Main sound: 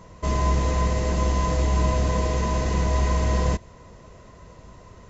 fan